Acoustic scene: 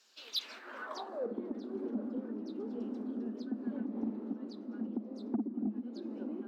park